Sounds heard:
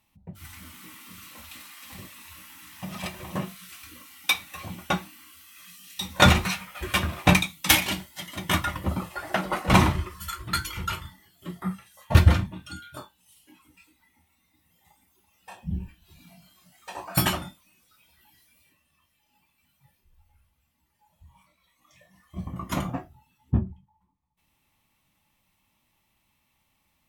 cutlery dishes, running water